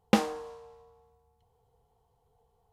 Snare sample - Chuzhbinov - Mahogony-OAK-bubinga 2
Snare_sample_-_Chuzhbinov_-_Mahogony-OAK-bubinga_2.